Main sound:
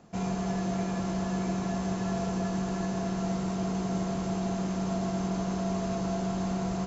pump